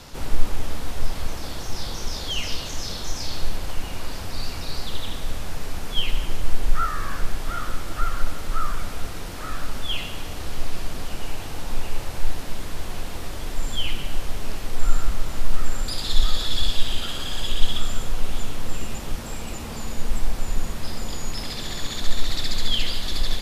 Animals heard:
American Crow, American Robin, Brown Creeper, Hairy Woodpecker, Mourning Warbler, Ovenbird, Veery